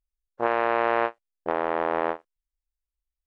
A fail sound I used in one of my animations.
Created in 3ML Piano Editor.